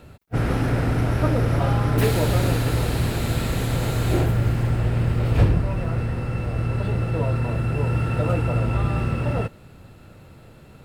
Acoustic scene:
subway